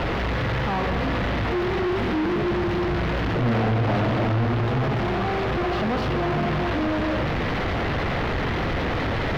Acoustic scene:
cafe